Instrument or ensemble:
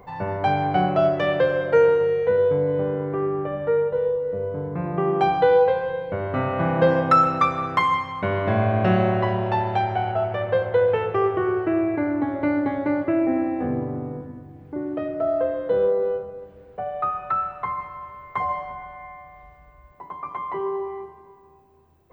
solo piano